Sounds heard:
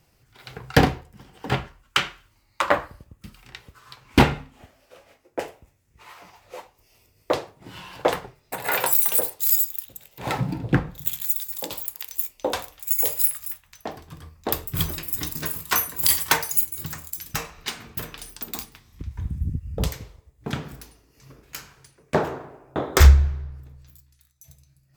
door open close, footsteps, keychain, wardrobe drawer open close